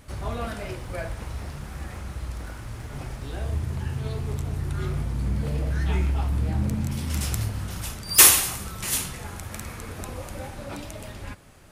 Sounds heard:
bus, motor vehicle (road), vehicle